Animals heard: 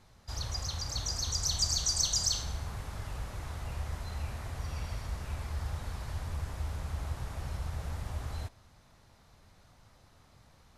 Eastern Towhee, Ovenbird